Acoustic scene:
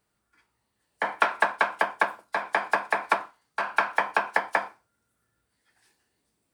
kitchen